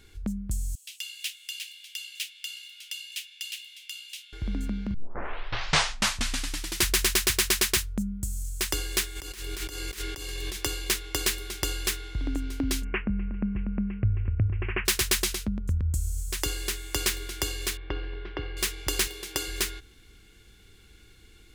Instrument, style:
drum kit, afrocuban